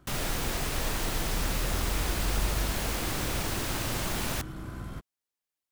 Neoplan N4020 recorded using Zoom H4N
Bus, H4N